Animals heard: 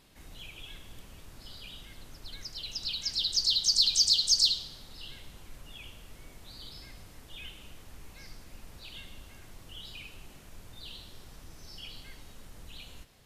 Black-throated Green Warbler, Ovenbird, Red-eyed Vireo, White-breasted Nuthatch